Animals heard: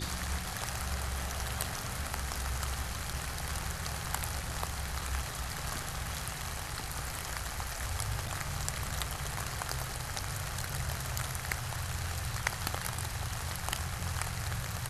Ovenbird